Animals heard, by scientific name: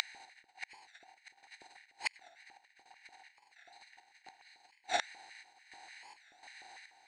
Boana raniceps, Dendropsophus nanus